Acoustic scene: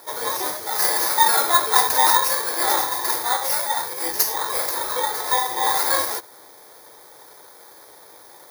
crowded indoor